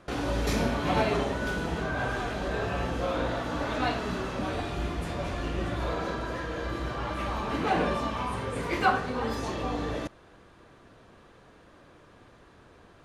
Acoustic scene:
cafe